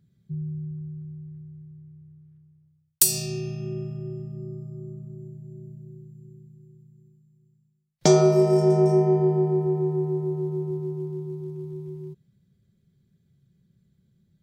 sigil-mgReel-perc
"Sigil" Reel 2: Percussion
Created by Nathan Moody, formatted for use in the Make Noise soundhack Morphagene.
This is one of two Morphagene Reels made from one-of-a-kind handmade electro-acoustic instruments and found objects created by sound designer and musician Nathan Moody, an outgrowth of his 2018 album, "The Right Side of Mystery."
This reel is focused on percussive, inharmonic content from found objects and one-of-a-kind handmade instruments including metal table tops, perforated steel gongs, stretched springs, steel tubes, a drum made from packing tape, shakers made of tin cat food lids, and much more. They were struck with rubber mallets, carbon fiber rods, drumsticks, and woolen tympani mallets. They were recorded with a variety of microphones (Sennheiser MKH50, DPA 4061, Audio-Technica AT4050, Shure SM57 and Beta 52a), through AwTAC Channel Amplifier and Neve 511 preamps.